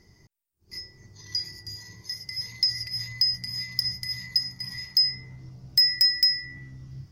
Este sonido lo grabé para colocarlo en un video que hice como introducción a un podcast que estoy haciendo... Después de grabarlo lo ecualicé en Audacity
"I recorded this sound to put it in a video that I made as an introduction to a podcast that I'm doing ... After recording it, I equalized it in Audacity"